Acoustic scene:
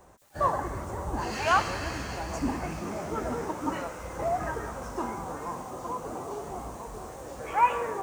park